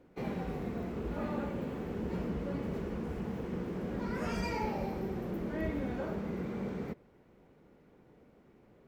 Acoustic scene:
subway station